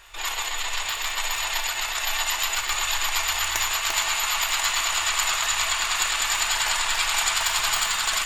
Disc Aluminum, 3 in, On Glass Table Clip1
Spinning 3 inch diameter x 1/8 inch thick aluminum disc on a glass table. Recorded in mono with an Edirol R44 recorder and a Shure SM81 microphone.
table, glass, roll, metal